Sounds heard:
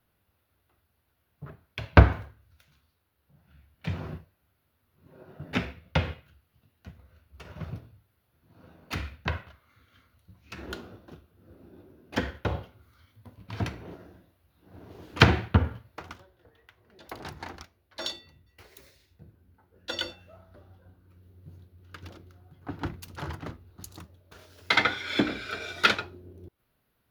cutlery dishes, wardrobe drawer open close, window open close